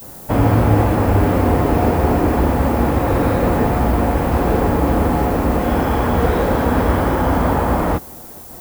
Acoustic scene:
subway station